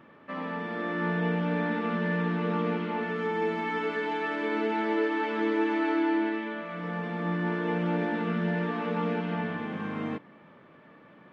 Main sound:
violin